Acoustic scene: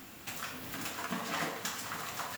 restroom